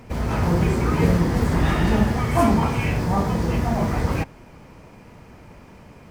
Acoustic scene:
restaurant